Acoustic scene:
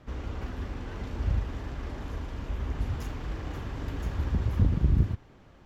street